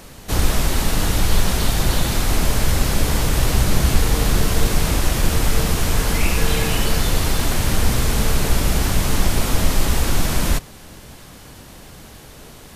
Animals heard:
Ovenbird, Swainson's Thrush